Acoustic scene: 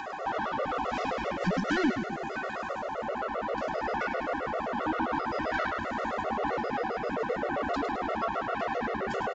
crowded indoor